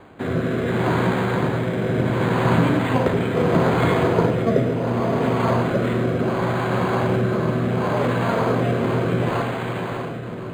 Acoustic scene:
cafe